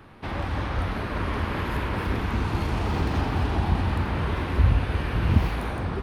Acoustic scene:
street